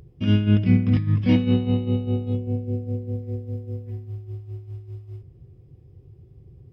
Tremolo and twang guitar #6
A little guitar chord move in Ab minor with tremolo
guitar, minor, tremolo, twang